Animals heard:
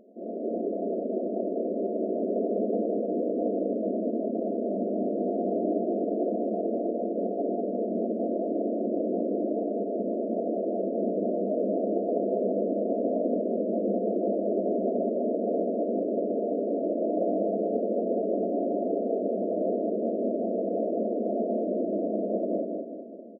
unidentified bird